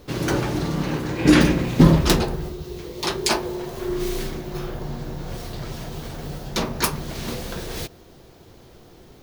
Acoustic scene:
elevator